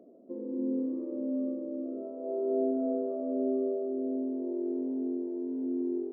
Atmospheric harmonies with the Helm synth, sequenced with Ardour.